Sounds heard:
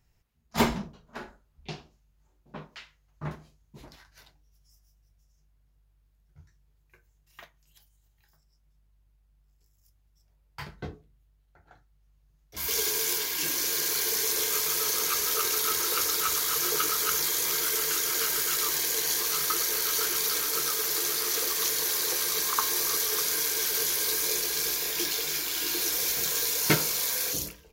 door open close, footsteps, running water